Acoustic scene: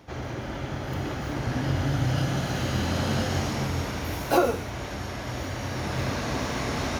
street